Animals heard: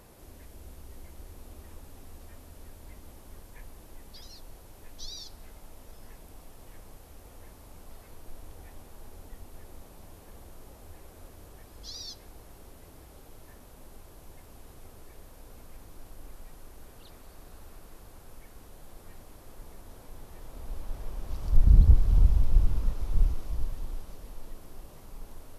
Erckel's Francolin, Hawaii Amakihi, House Finch